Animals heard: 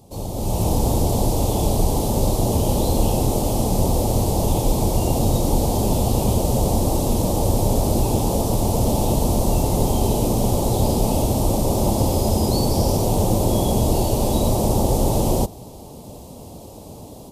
Black-throated Green Warbler, Hermit Thrush, Red-eyed Vireo